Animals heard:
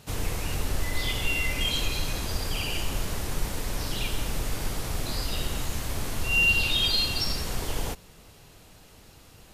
Black-throated Green Warbler, Hermit Thrush, Red-eyed Vireo